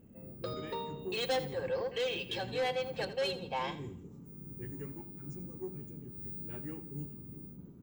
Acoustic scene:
car